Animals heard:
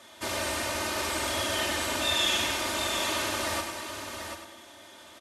Blue Jay